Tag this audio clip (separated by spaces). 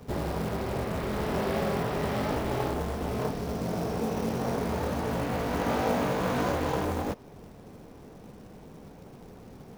spaceship laser digital